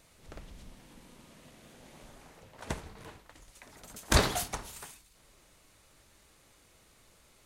Closing a large drawer
chaotic, clatter, crash, objects